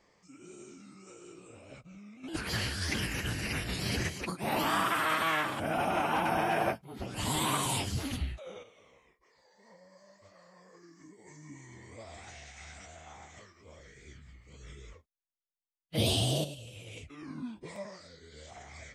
Solo Kyma Zombie 1
Single zombie vocalization, processed through pitch following and excitation via Symbolic Sound Kyma.
dead-season, ghoul, groan, kyma, moan, undead, zombie